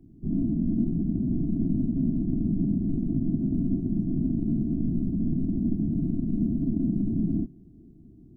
Underwater White Noise
That muffled sound you get when you're underwater
underwater, atmosphere, white-noise, ambiance, atmospheric, ambient, submerged, general-noise, soundscape